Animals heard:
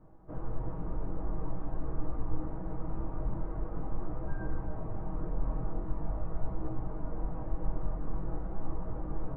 Blue Jay, Eastern Wood pewee